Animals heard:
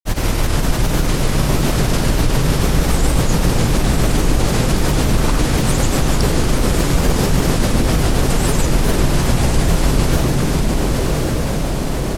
unidentified bird